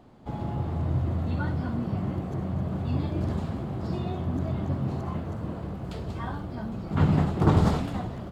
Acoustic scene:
bus